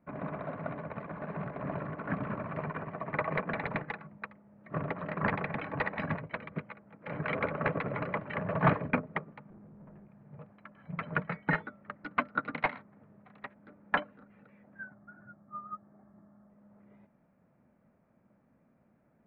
An anchor chain on a boat being raised up out of deep water by an electrical motor winch.
anchor, anchor-chain, boat, boat-anchor, field-recording, water, winch